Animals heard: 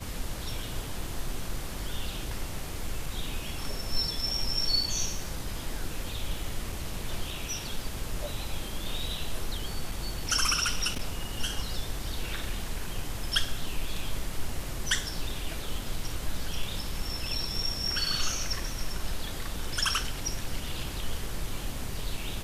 Black-throated Green Warbler, Blue-headed Vireo, Eastern Wood pewee, Red-eyed Vireo, Unknown Mammal